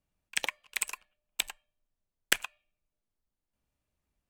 Finger pecking typing on computer keyboard
press, keyboard, key, button, click, keypress, computer